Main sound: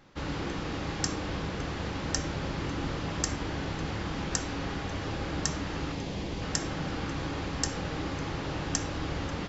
valve